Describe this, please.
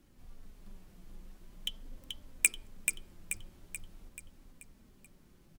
Water drops 4
Some water drops in a bowl, made manually with a spoon (and love).
Recorded on a Zoom H4N and a large membrane cardioid mic.
water, bowl